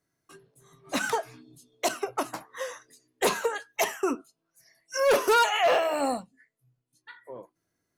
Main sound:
cough